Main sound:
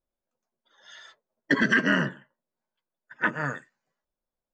throat clearing